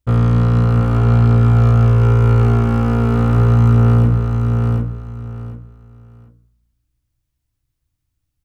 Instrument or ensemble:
contrabass